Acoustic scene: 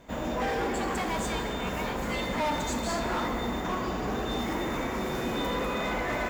subway station